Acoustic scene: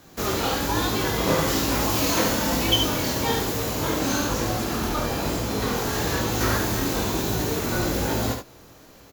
restaurant